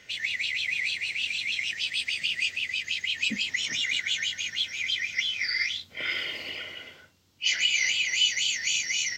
Cartoon Spinning (3x)
Three takes of me making a funny spinning noise.